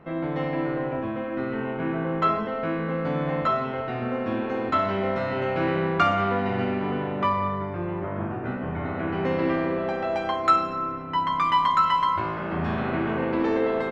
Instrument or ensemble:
solo piano